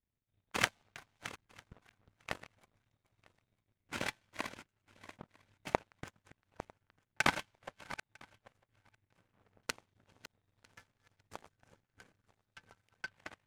Shovelling gravel and dirt at road cutting, Leith, Tasmania. Recorded on a Marantz PMD 661 with a Rode NT4 at 11:30 pm, 15 Feb 2021.